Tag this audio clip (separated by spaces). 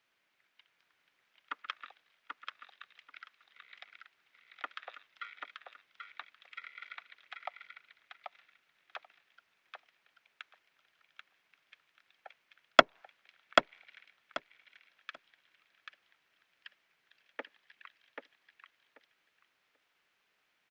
field-recording craking ice